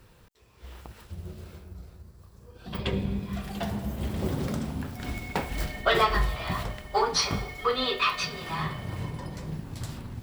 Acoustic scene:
elevator